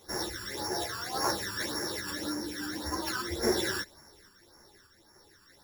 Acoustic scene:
subway